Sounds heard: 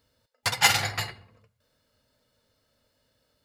cutlery and silverware, dishes and pots and pans, domestic sounds and home sounds